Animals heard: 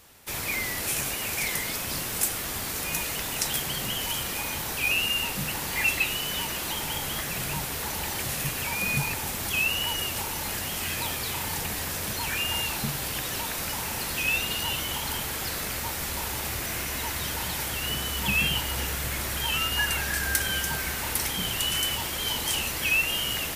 Blue-naped Mousebird